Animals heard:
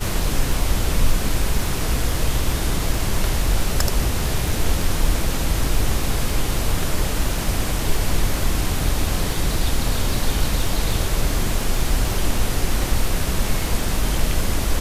Ovenbird